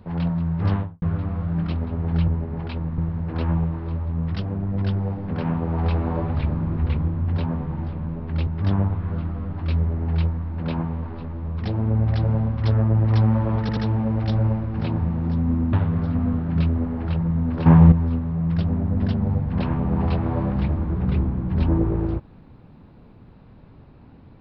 Glorious orchestral loop with modern spices.
Recorded in Cubase.